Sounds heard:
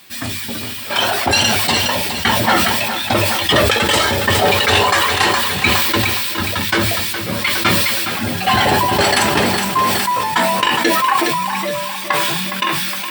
cutlery dishes, phone ringing, running water